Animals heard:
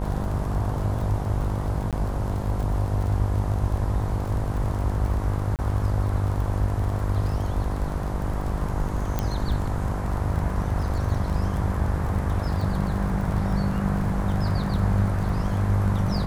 American Goldfinch